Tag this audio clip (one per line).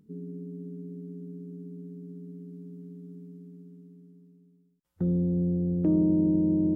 keyboard
piano
rhodes
tine